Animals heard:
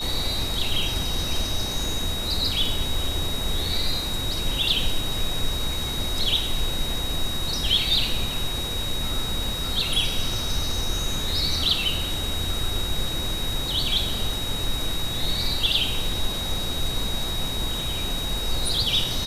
Black-throated Blue Warbler, Eastern Chipmunk, Hermit Thrush, Red-eyed Vireo